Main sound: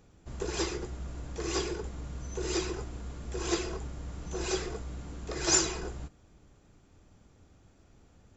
slide rail